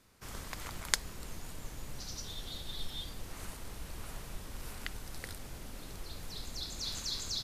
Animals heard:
Black-and-white Warbler, Black-capped Chickadee, Black-throated Green Warbler, Ovenbird